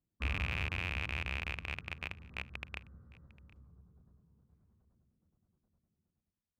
Dramatic Hit
Dramatic Bass Hit by snakebarney
bass, metal, abstract, effect, hit, cinematic, epic, bang, horror, dramatic